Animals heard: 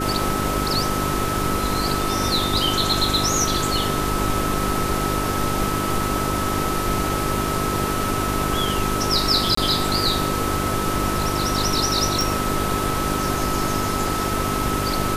Dusky Flycatcher, Fox Sparrow, MacGillivray's Warbler